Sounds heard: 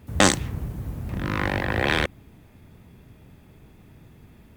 fart